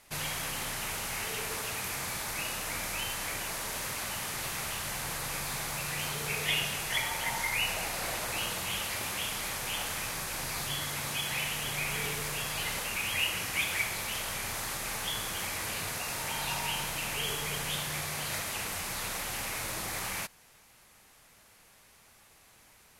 Recorded inside of the Jungle building at the Sedgwick County Zoo. Known birds include: Common Bulbul, Violet Turaco, Beautiful Fruit-dove, Victoria Crowned Pigeon, Golden-breasted Starling, White-bellied Go-away-bird, Pheasant Pigeon, Bridled White-eye, Blue-gray Tanager and Oriole Warbler. There is a waterfall as well. Recorded with an Edirol R-09HR.